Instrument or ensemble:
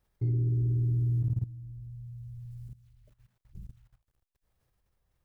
kalimba